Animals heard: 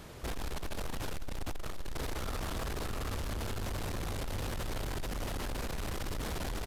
American Crow